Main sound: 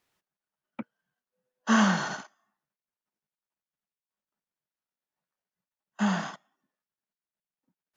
sigh